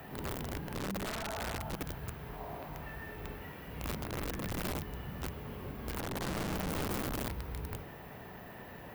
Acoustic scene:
elevator